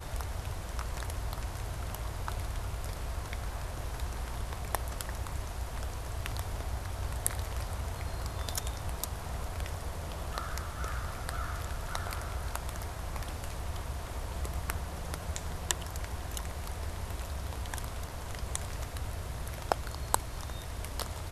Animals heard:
American Crow, Black-capped Chickadee